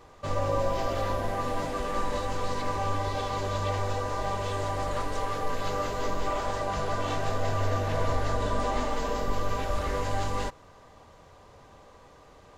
Souls reach their final destination, Soul Station. Whispering souls, station announcements and a steam train running through the station.
#warg:
>Ambient music
#thanvannispen:
>Breathy, windy sounds
#gadzooks:
>Steam train
#euroblues:
>Train whistle
>Voice
ghost, telepack, haunted